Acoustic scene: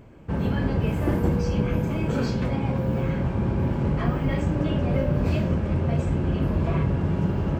subway